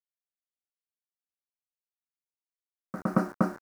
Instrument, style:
drum kit, rock